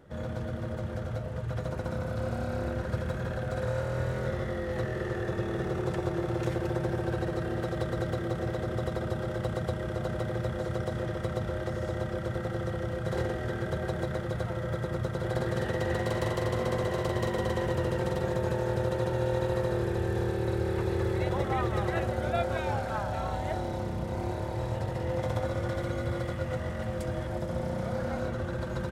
motorcycle real throaty ride medium speed busy street recorded from front with directional mic